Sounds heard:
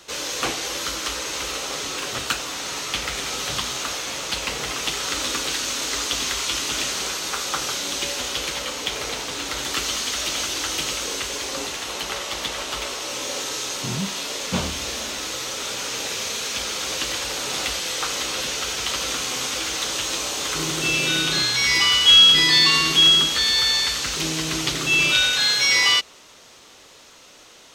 keyboard typing, phone ringing, vacuum cleaner